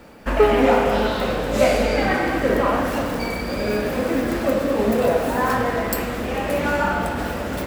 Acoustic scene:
subway station